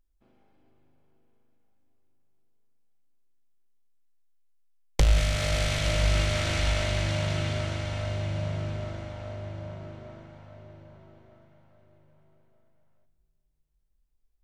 Trailer Super Hits
Huge trailer hits with long tails.